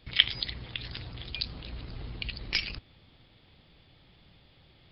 Car keys with plastic remote
car, jingle, keys